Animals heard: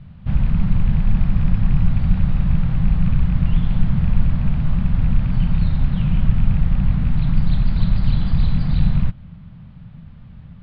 Black-throated Green Warbler, Blackburnian Warbler, Blue-headed Vireo, Ovenbird